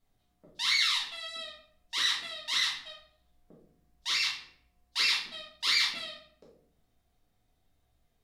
Squeeky Toy
Sound of dog chew/squeaky toy being squeaked